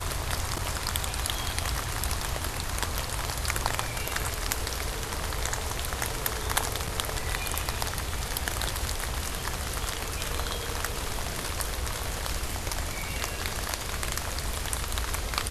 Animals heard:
Wood Thrush